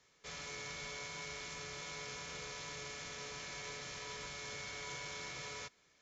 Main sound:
pump